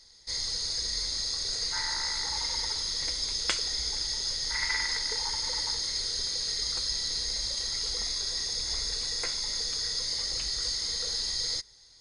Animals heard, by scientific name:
Boana albopunctata